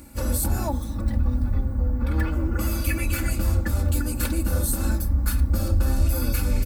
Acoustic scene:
car